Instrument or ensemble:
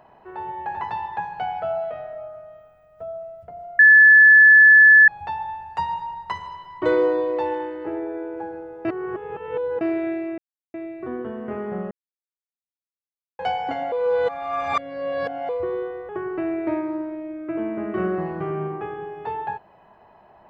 solo piano